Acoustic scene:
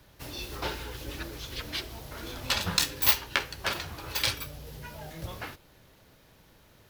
restaurant